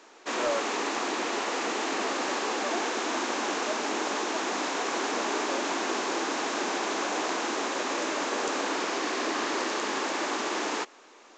At medium distance, noise of a waterfall. Some talk can also be heard. PCM-M10 recorder, with internal mics. Recorded on the Brazilian side of the Iguazú waterfalls.
field-recording, river, stream, water, waterfall